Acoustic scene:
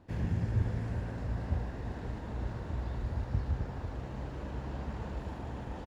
street